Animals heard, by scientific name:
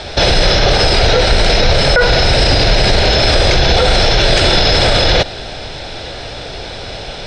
Boana faber